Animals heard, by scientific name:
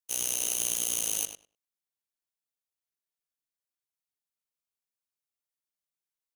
Tettigonia caudata